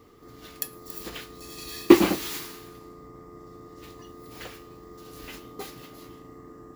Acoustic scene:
kitchen